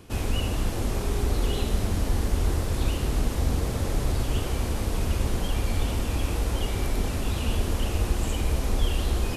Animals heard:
American Robin, Blue Jay